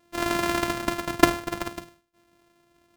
Floor cracking sound